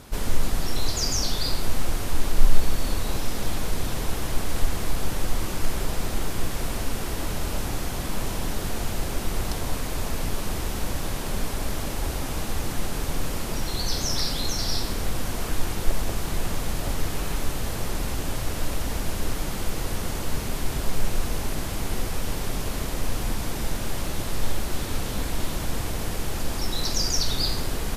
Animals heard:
Black-capped Chickadee, Canada Warbler